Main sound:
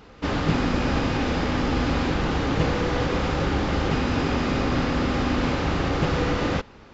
slide rail